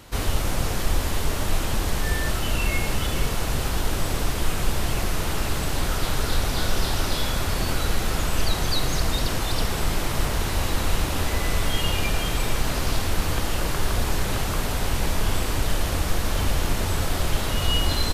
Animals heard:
American Crow, Hermit Thrush, Indigo Bunting, Ovenbird, Red-eyed Vireo